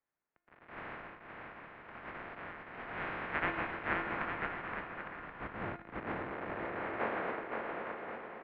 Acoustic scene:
cafe